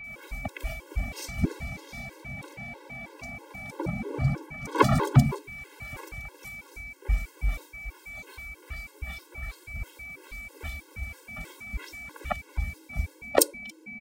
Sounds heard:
footsteps, light switch, window open close